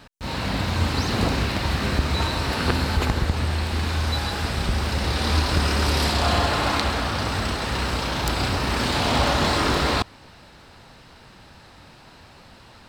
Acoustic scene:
street